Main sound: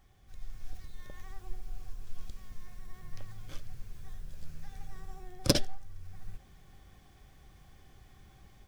mosquito